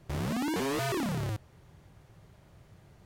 Video Game Leap or Power Up
Leap/Power Up sound
CMOS, modular, digital, element, retro, video, production, Noisemaker, synth, game